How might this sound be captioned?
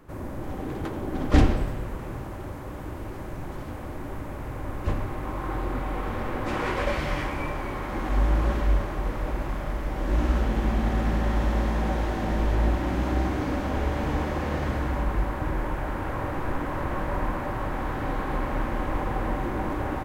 Street at night with cars
Recorded out of an open window on the first floor of a street in a city. Someone closes a car door. There are cars driving through and a tram arrives in the distance.
ambience, car, cars, city, door, field-recording, night, street, tram